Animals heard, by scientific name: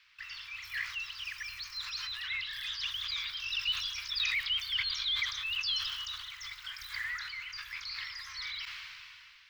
Chorthippus brunneus